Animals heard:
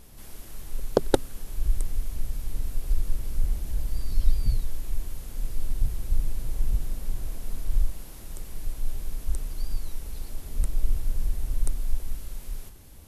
Hawaii Amakihi